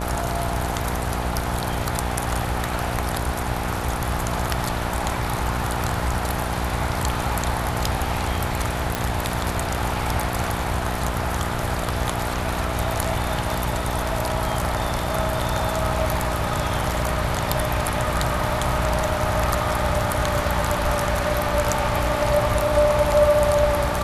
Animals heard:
Blue Jay